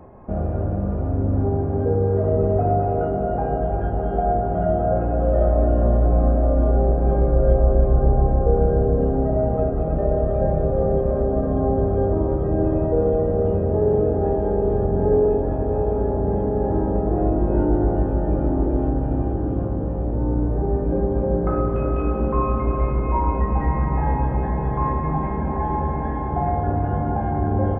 Sad Movie sounds 01
Cinematic, Film, Free, Movie, Sad, sound